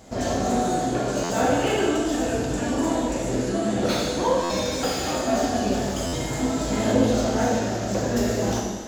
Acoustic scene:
restaurant